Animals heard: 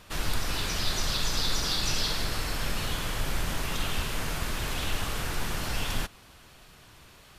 Ovenbird, Pine Warbler, Red-eyed Vireo